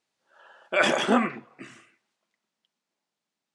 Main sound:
throat clearing